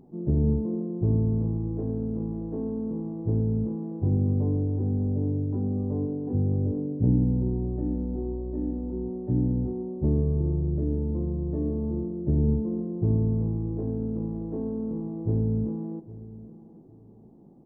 Dark loops 054 simple mix version 1 80 bpm
80bpm, bpm, loops